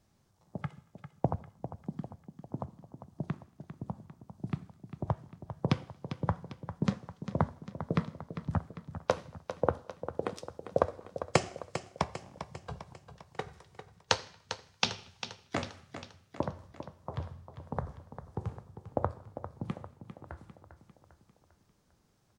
Recording of footsteps on a wooden floor, wearing shoes (Sneaky Petes). I walk from a solid wood floor to a corridor, up a short flight of stairs to another room with a laminated wood floor, then back to the first room. The ambiance changes slightly in the different rooms. I used an SM58 and an iRig Pro on an iPad using Garageband and mastered in Cubase.